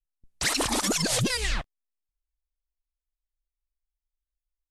record rewind
DJ tool to use as a winding back a record